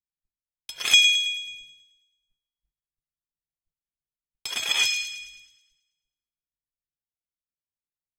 Sword blade 1(weapon, blacksmith, metal)
Metal sounds. Can be used as a sound of a sword or a blacksmith´s anvil.
blacksmith, metal, anvil, sword, blade